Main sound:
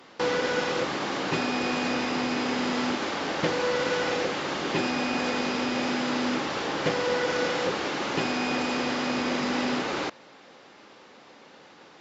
slide rail